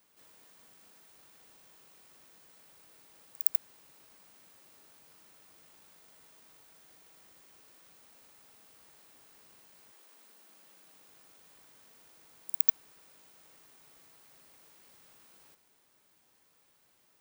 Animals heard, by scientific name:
Poecilimon deplanatus